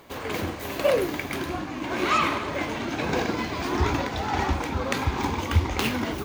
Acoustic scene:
park